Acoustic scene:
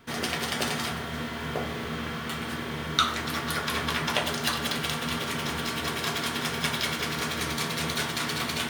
restroom